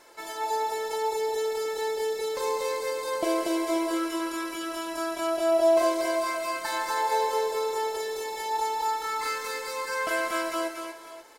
Texas Ranger 005
Electric dulcimer kind of synth part
electronica, thin